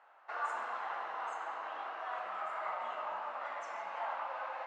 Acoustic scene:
subway station